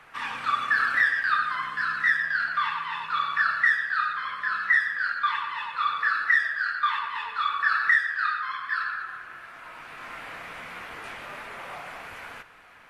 alarm sklep
18.12.09: about 18.00; Poznan (Poland), Wilda district. the burglar alarm in the butcher's shop on Górna Wilda street. Reecording from the balcony exactly in the front of that butcher's shop.